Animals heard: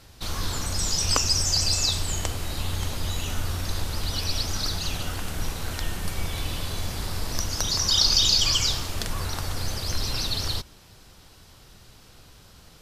American Crow, Black-and-white Warbler, Brown Creeper, Chestnut-sided Warbler, Mourning Warbler, Red-eyed Vireo, Wood Thrush, Yellow-rumped Warbler